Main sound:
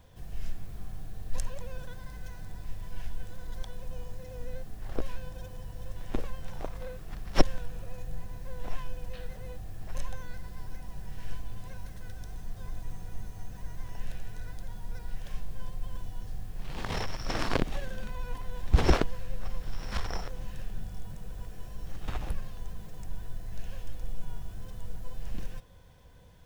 mosquito